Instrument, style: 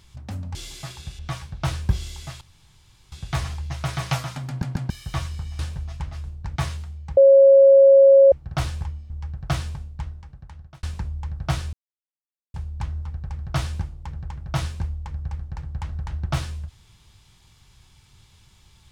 drum kit, rock